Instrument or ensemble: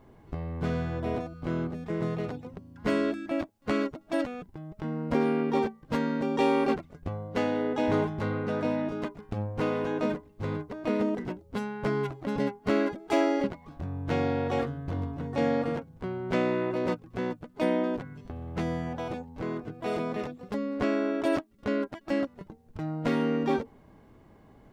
acoustic guitar